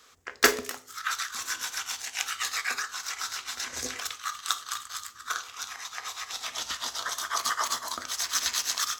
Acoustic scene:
restroom